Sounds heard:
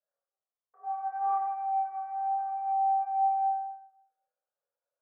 wind instrument and woodwind instrument, musical instrument, music